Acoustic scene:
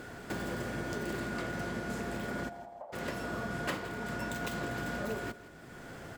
cafe